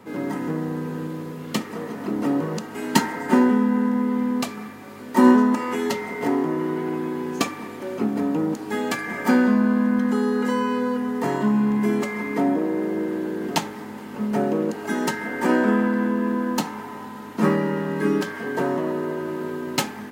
Uneek guitar experiments created by andy
Guitar, instrumental, strings